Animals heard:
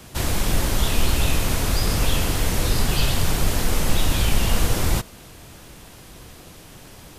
Red-eyed Vireo